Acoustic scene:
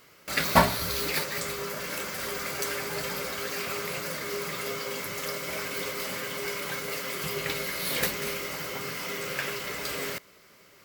restroom